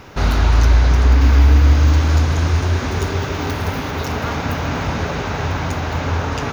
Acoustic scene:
street